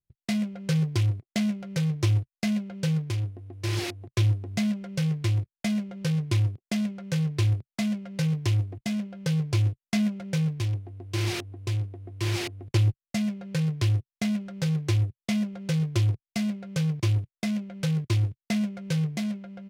FAT SQUAD FULL LOOP
112, bass, bpm, cumbia, heavy, loop, moombahton